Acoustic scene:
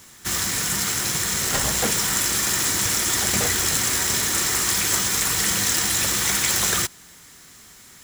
kitchen